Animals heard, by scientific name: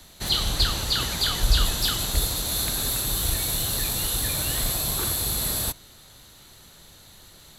Neocicada hieroglyphica